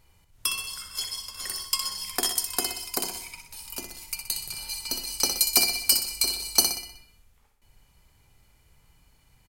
Stirring a cup of tea while pouring milk in.
field-recording, fx